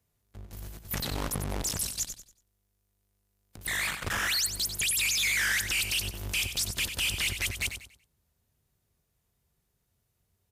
circuit-bent-stylophone
dry samples of my circuit bent stylophone
noise, glitch, sweep, circuit-bent, electronic, stylophone